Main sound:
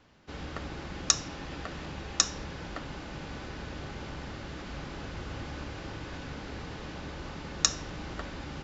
valve